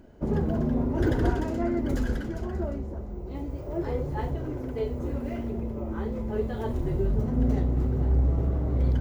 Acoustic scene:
bus